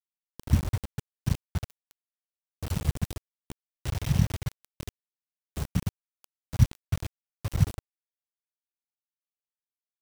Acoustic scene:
park